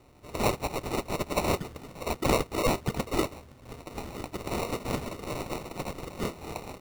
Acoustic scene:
kitchen